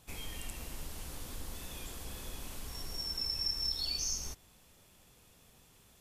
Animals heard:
Black-throated Green Warbler, Blue Jay, Red-eyed Vireo, Wood Thrush